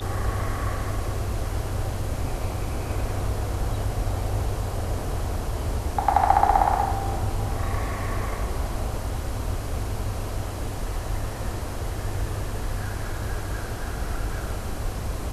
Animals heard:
American Crow, unidentified bird